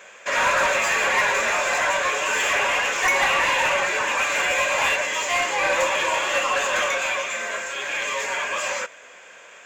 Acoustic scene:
crowded indoor